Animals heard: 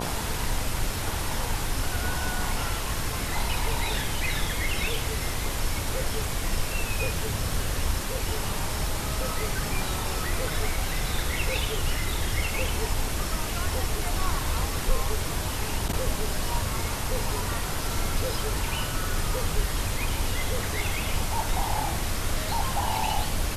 Red-eyed Dove